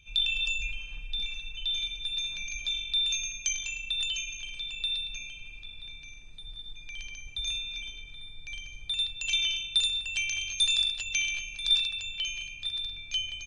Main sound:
doorbell